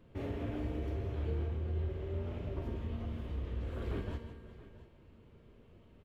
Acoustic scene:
bus